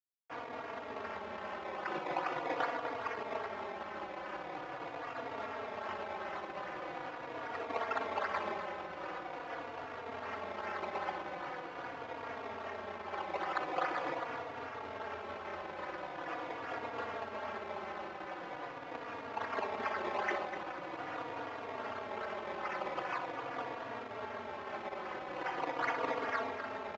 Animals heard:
Black-and-white Warbler, Black-throated Blue Warbler, Chestnut-sided Warbler, Eastern Wood pewee, Golden-crowned Kinglet, Ovenbird, Red-eyed Vireo